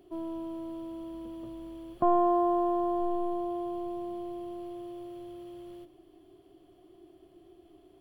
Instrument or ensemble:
electric guitar